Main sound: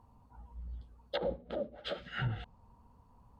sniff